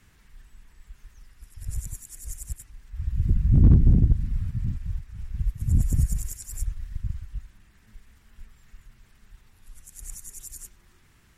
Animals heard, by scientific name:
Pseudochorthippus parallelus